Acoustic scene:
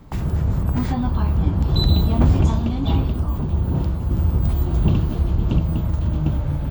bus